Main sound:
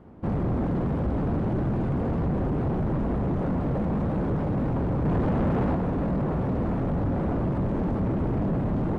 rain